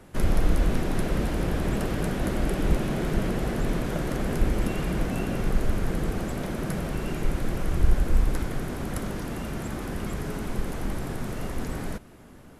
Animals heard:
Tufted Titmouse